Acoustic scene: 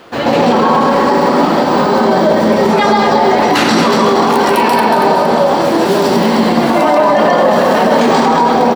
cafe